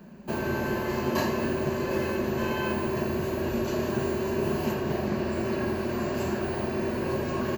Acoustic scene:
cafe